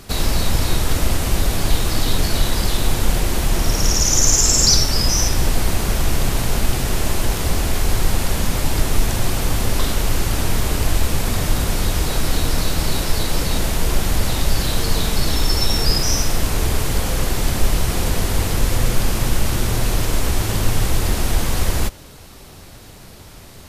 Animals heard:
Black-throated Green Warbler, Northern Parula, Ovenbird